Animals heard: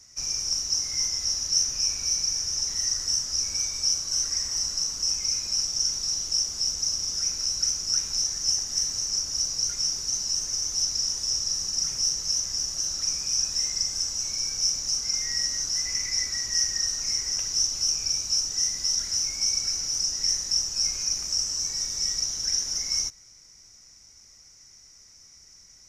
Black-faced Antthrush, Hauxwell's Thrush, Russet-backed Oropendola, Thrush-like Wren